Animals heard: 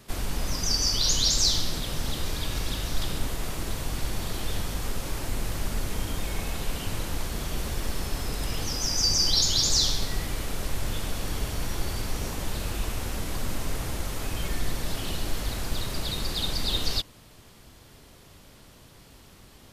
Black-throated Green Warbler, Chestnut-sided Warbler, Dark-eyed Junco, Ovenbird, Wood Thrush